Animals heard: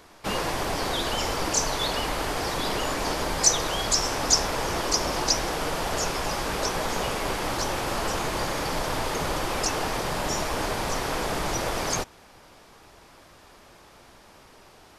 Rufous-capped Warbler